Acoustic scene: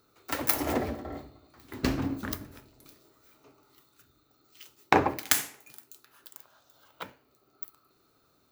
kitchen